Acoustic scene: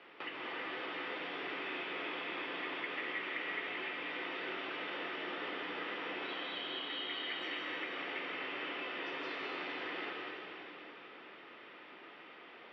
park